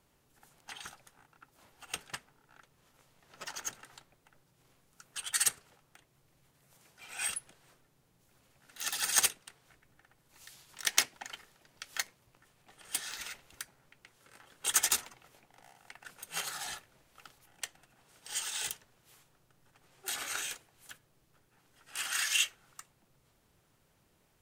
Cloths hangers closet
Clothing on hangers. Hangers rattling and sliding.
closet, hangers, rattling, sliding